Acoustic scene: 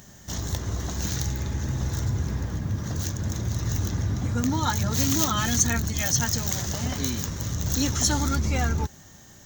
car